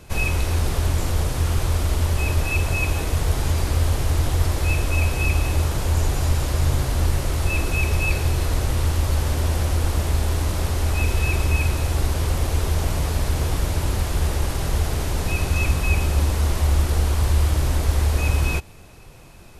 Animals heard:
Tufted Titmouse